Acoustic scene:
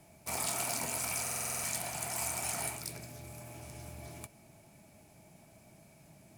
restroom